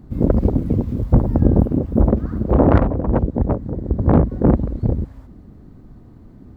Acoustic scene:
residential area